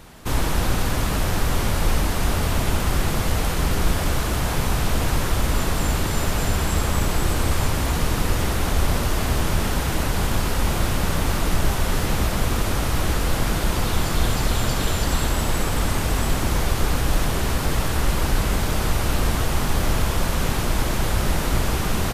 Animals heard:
Golden-crowned Kinglet, Ovenbird